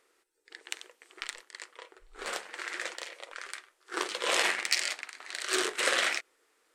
hazelnuts in a cylindric plastic box
Hazelnuts shaking and rolling in a cylindric plastic box in a lot of ways.
Recorded by Sony Xperia C5305.
shake, house-recording, plastic, nuts, rolling, hazelnuts, shaking, roll, box